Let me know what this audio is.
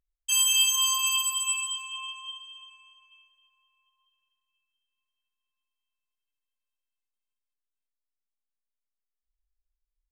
Christmas Bell 4
Xmas, bells, Christmas, Bell